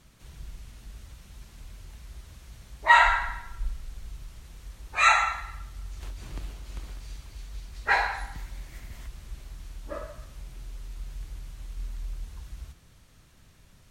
Dog Barking
Our two dogs barking from across the house when the garage door opened. One doesn’t make as much noise so it just sounds like one. He’s a poodle mix so it sounds small.
Animal, Bark, Clacking